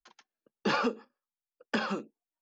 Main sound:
cough